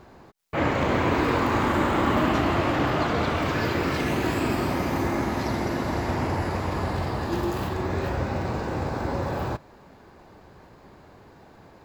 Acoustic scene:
street